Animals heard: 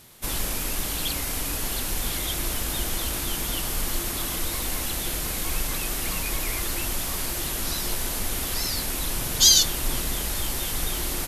Chinese Hwamei, Hawaii Amakihi, House Finch